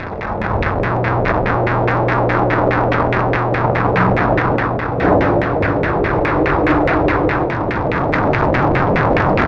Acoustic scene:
elevator